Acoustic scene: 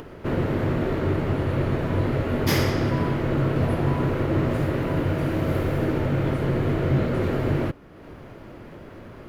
elevator